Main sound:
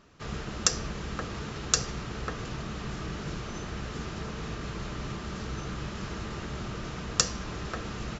valve